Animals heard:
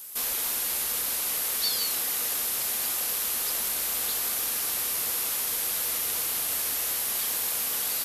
Hawaii Amakihi, House Finch